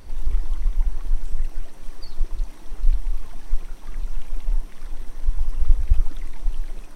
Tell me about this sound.
Caida de rio
Lo grabe en un rio cerca de UIO-Ecuador.